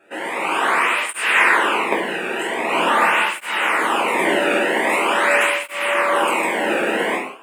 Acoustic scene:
residential area